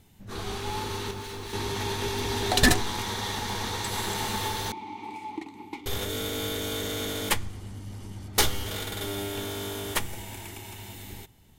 Vending Coffe Machine
Buying a coffee in a vending machine.
UPF-CS14, campus-upf, coins, field-recording